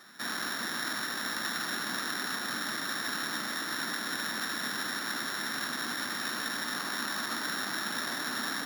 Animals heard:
Red-eyed Vireo, Scarlet Tanager